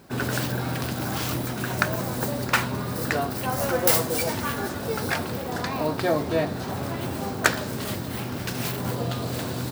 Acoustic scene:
crowded indoor